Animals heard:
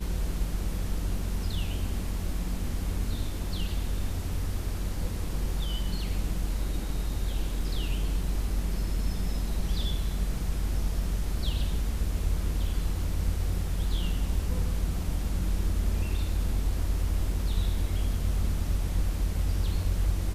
Black-throated Green Warbler, Blue-headed Vireo, Winter Wren